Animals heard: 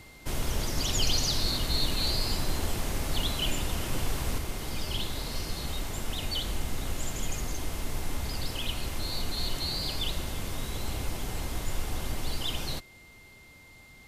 Black-capped Chickadee, Black-throated Blue Warbler, Chestnut-sided Warbler, Common Yellowthroat, Eastern Wood pewee, Indigo Bunting, Red-eyed Vireo